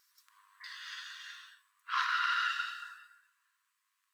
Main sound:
sigh